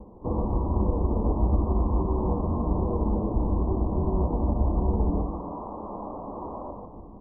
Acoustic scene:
residential area